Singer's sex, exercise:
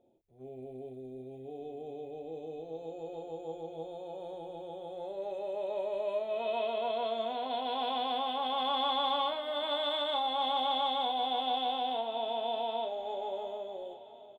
male, scales